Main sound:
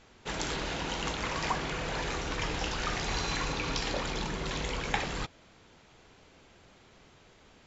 pump